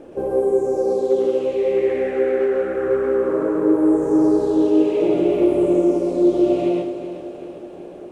Pad sequence with low distortion